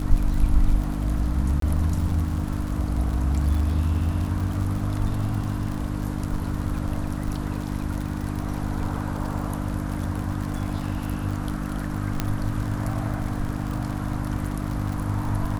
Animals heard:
Northern Cardinal, Red-winged Blackbird